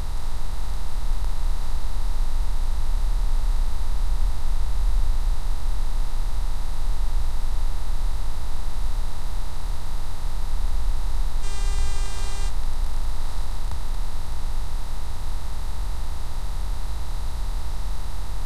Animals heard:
Black-throated Blue Warbler